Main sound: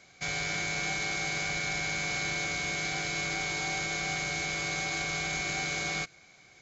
pump